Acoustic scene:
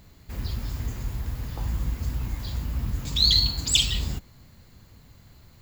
park